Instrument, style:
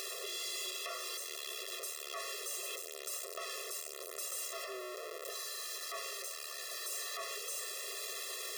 drum kit, rock